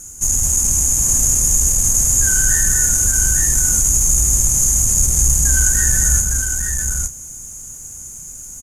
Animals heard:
Long-tailed Manakin